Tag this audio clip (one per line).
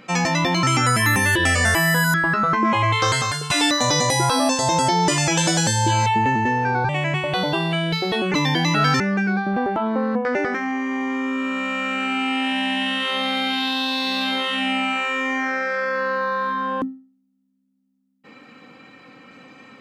4voice
Arp2600
Bach
Baroque
fold
Fugue
Gmajor
intellijel
Modular